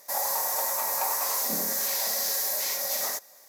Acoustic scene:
restroom